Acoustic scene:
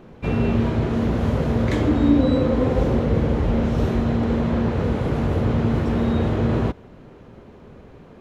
subway station